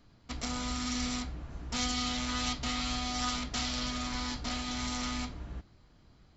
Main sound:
slide rail